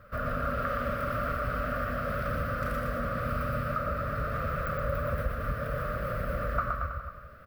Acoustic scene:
residential area